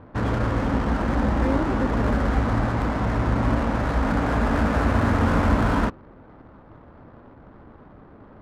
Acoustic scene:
street